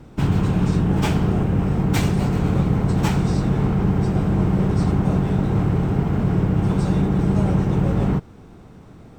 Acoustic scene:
bus